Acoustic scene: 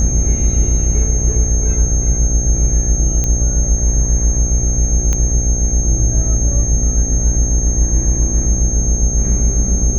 car